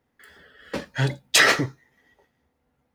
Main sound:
sneeze